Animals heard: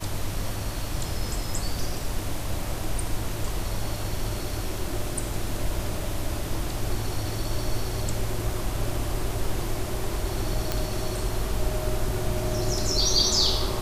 Black-throated Green Warbler, Chestnut-sided Warbler, Dark-eyed Junco, Eastern Chipmunk